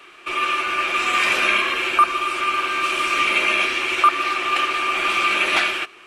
rocket toy 191210
19.12.2010: about. 20.00. rocket toy. M1 supermarket in Poznan.